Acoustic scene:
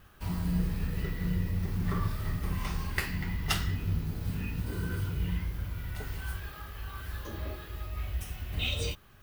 elevator